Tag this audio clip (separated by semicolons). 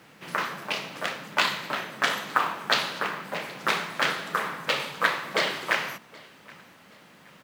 female; footsteps